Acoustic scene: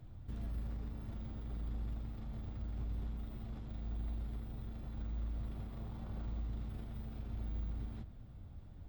bus